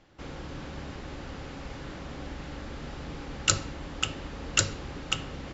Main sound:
valve